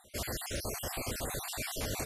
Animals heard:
Northern Cardinal